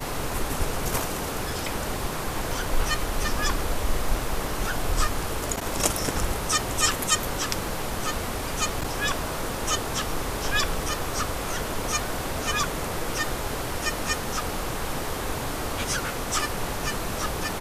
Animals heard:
Steller's Jay